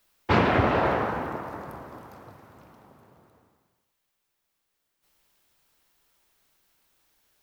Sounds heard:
gunshot and gunfire, explosion